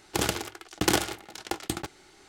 delphis ICE DICES LOOP #134 (BEAT)
PLAY WITH ICE DICES SHAKE IN A STORAGE BIN! RECORD WITH THE STUDIO PROJECTS MICROPHONES S4 INTO STEINBERG CUBASE 4.1 EDITING WITH WAVELAB 6.1... NO EFFECTS WHERE USED. ...SOUNDCARD MOTU TRAVELER...
134, 134bpm, bleach, crunch, dice, dices, ice, loop, shake